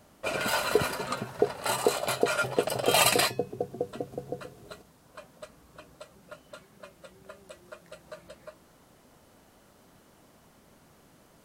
I put all my 'rolling can' sounds together in Audacity to create a giant crash out of the sounds.
tin-can, can, big, roll